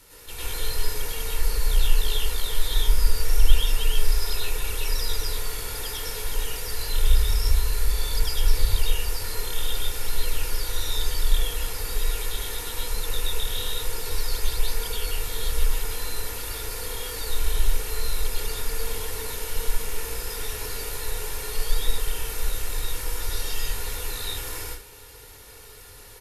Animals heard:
Eurasian Skylark, Hawaii Amakihi